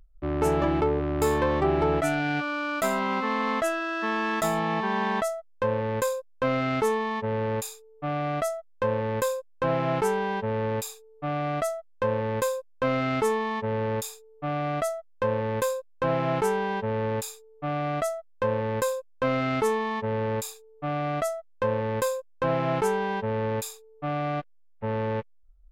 Game music Time of action
adventure, ambience, ambient, atmosphere, background, calm, game, loop, melody, music, relaxing, retro, soundtrack